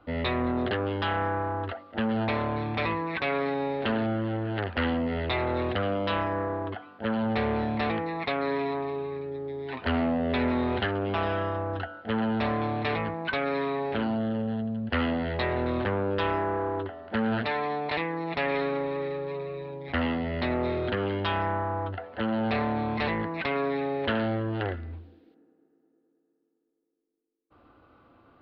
This is a set that came out of exploration of one idea and chord sequence. I played it in different dynamics and pickup combinations (basically all rhythm parts are both pickups and riffs are neck pickup but I'm sure you can tell that right away). The chords are Em7/Cmaj7/Dsus2/A7.